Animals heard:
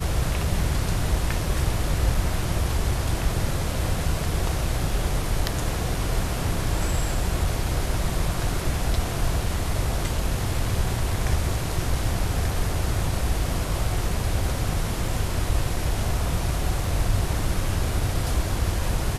unidentified bird